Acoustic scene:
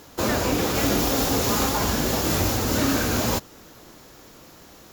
restaurant